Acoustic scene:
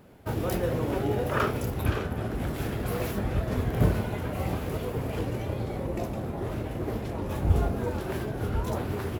crowded indoor